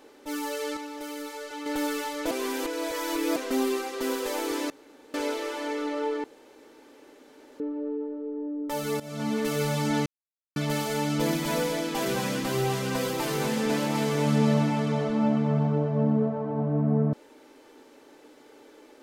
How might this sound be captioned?
Aetera loop
short electro pads, 120 BPM, A major
pads, BPM